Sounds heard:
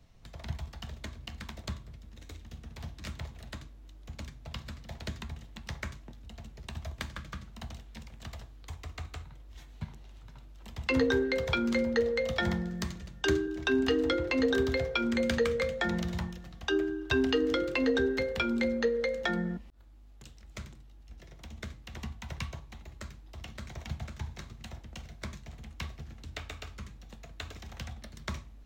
keyboard typing, phone ringing